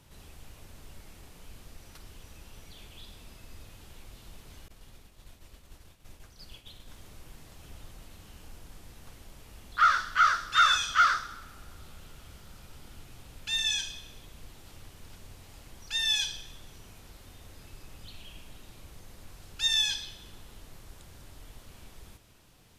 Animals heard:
American Crow, Blue Jay, Ovenbird, Red-eyed Vireo